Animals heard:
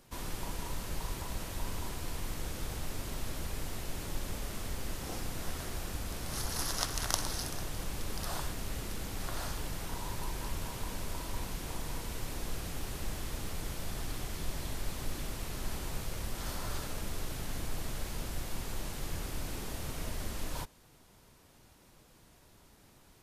Yellow-bellied Sapsucker